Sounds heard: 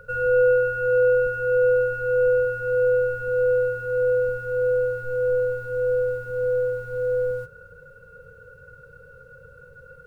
musical instrument, music